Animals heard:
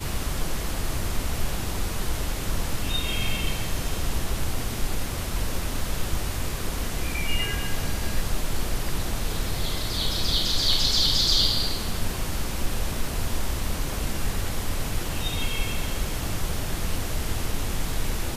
Ovenbird, Wood Thrush